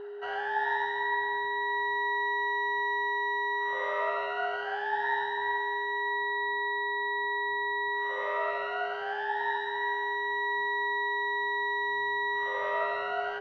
Futuristic Alarm3
Have you ever gone looking for that perfect siren? That one that will certainly spell doom for the characters in your movie. Only to find nothing to your taste? Well have no fear! Because the Doomsday Sirens Pack is here!
Created using several sound clips, and edited using Mixcraft 5. Created on 9/10/16
Siren, Alarm, Alert, Emergency